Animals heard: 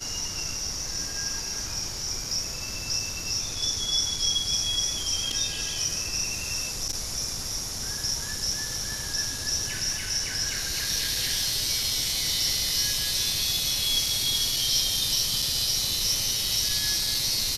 Amazonian Grosbeak, Little Tinamou, Plain-winged Antshrike, Solitary Black Cacique, Thrush-like Wren, unidentified bird